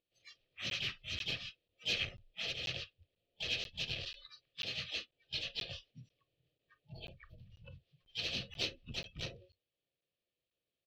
Pencil writing on paper. Recorded in my office with a Sony PCM Recorder.